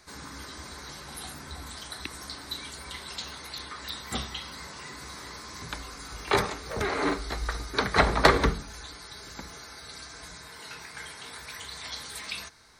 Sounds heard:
running water, window open close